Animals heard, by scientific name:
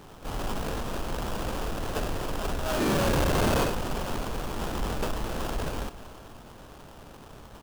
Leptodactylus podicipinus, Physalaemus albonotatus